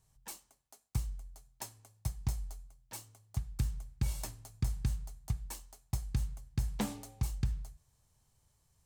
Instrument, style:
drum kit, rock